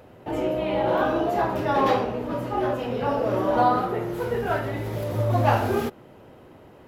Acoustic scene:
cafe